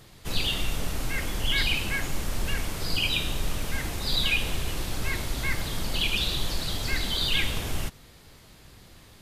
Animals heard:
Ovenbird, Red-eyed Vireo, White-breasted Nuthatch